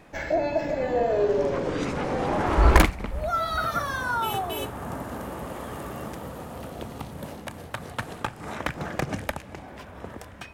A skateboarder ollies a 17 staircase
skateboard, ollie, plaza